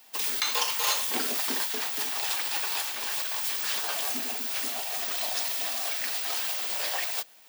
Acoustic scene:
kitchen